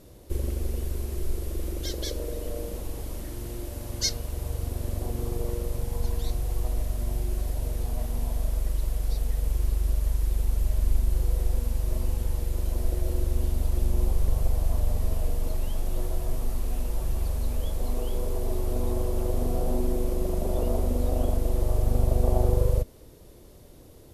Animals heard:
Hawaii Amakihi, House Finch